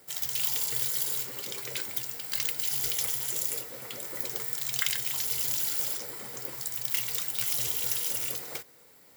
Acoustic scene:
restroom